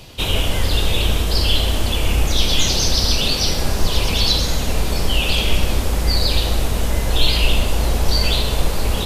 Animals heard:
Black-throated Blue Warbler, Canada Warbler, Red-breasted Nuthatch, Red-eyed Vireo